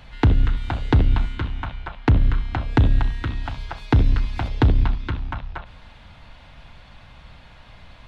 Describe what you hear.
LEAD UP TO A FIGHT MUSIC LOOP
movie, background